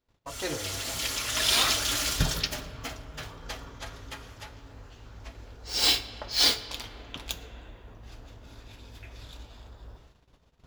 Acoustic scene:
kitchen